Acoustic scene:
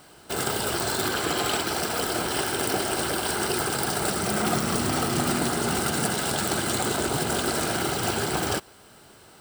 park